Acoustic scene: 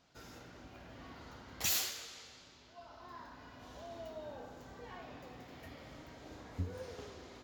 crowded indoor